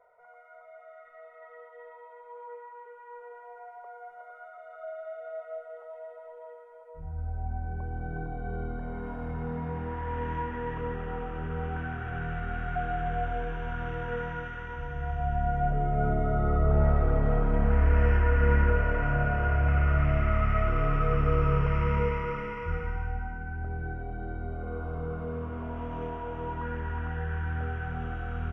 sci-fi music created for various purposes. Created with a syntheziser and recorded with MagiX studios.